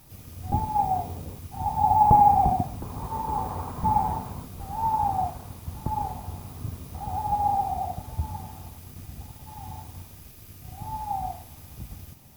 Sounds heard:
bird, wild animals, animal